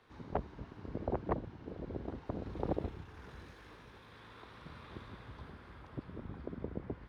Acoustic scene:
residential area